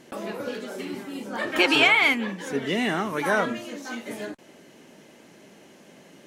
I was having a last night dinner in Montréal Québec when Renaud showed me something about my new Iphone.
al, dinner, Iphone, night, Qu, Renaud